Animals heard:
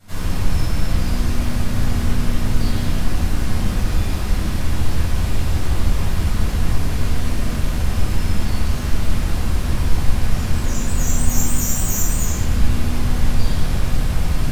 Black-and-white Warbler, Black-throated Green Warbler, Yellow-bellied Flycatcher